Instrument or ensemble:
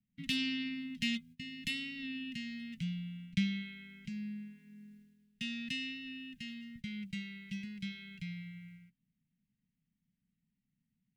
acoustic guitar